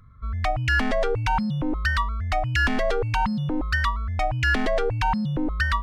Unused Sequence that I recorded using my modular analog synth
modular, sequence